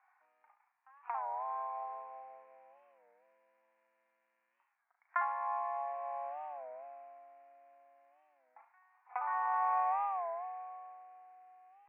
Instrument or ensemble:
electric guitar